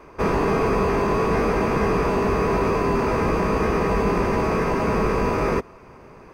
STM4 outro squeal
Demon dial-up. Sounds like old school modems amped. Another small pop at the end i forgot to remove.